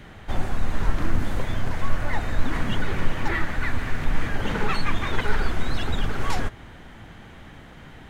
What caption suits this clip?
Penguin Colony at Danco Island at Antarctica Peninsula
Recording of a penguin Colony at Danco Island in Antarctica Peninsula, using a Shotgun Microphone (Schoeps)
Peninsula, Antarctica, field-recording, Penguin, Colony